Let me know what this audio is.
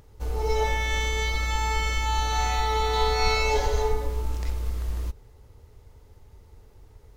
Tenor Nyla A5
A bowed banjo from my "Not so exotic instruments" sample pack. It's BORN to be used with your compositions, and with FL Studio. Use with care! Bowed with a violin bow. Makes me think of kitties with peppermint claws.
Use for background chords and drones.
banjo, varazdinpeppermint, puffball, violin-bow, calm, serene, bowed